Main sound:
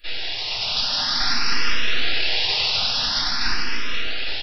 pump